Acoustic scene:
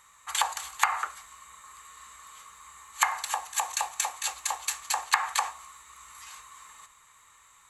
kitchen